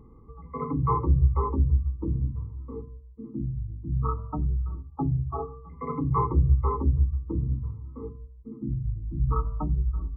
drum loop sounds like it was swallowed by a vocoder